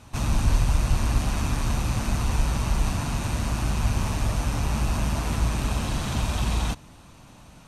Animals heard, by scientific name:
Neotibicen superbus